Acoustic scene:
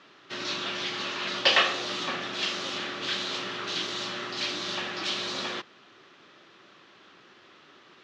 restroom